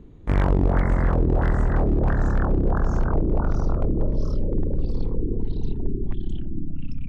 sawtooth-pitch-slide-and-wah-wah-b1-b0
Sound effect or weird sub bass wobble down loop. 4 bars in length at 140 bpm
I used audacity to generate two sawtooth tones with the very low frequency of 30.87 or note B (b0) On one I applied a sliding pitch shift down a full octave which creates a nice wobble down effect, then applied a wah-wah.
bass, down, dub, loop, power, power-down, sawtooth, sci-fi, sub, tech, wah-wah